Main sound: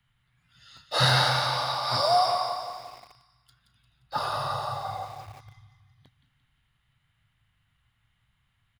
sigh